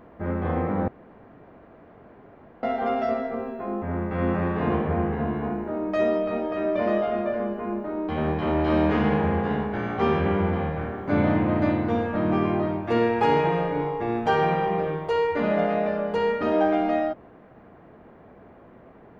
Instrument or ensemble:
solo piano